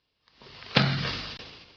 Closing a 64 years old book, hard covered and filled with a very thin kind of paper.